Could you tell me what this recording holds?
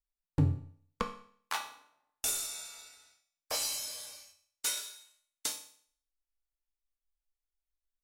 909 drum kit emulation